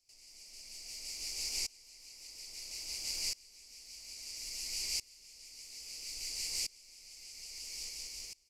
Italien - Sommertag - Toskana - Zikaden
An italian summerday with cicadas.
Italy, cicada, summerday, toscana